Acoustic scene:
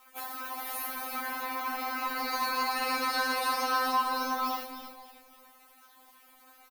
residential area